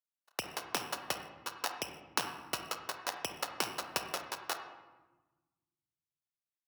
Wheaky 1 - 84BPM
A wheaky drum loop perfect for modern zouk music. Made with FL Studio (84 BPM).
beat, zouk, loop, drum